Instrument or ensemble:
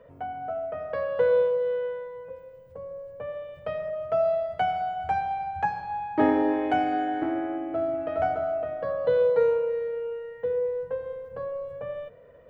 solo piano